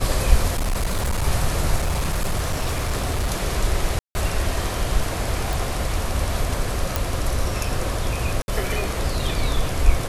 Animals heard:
American Robin